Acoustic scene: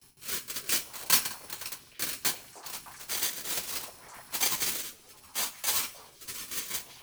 kitchen